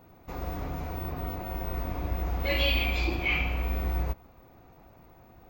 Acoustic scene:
elevator